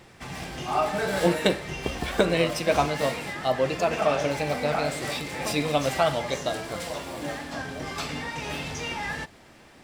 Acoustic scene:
restaurant